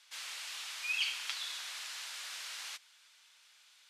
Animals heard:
Blue-headed Vireo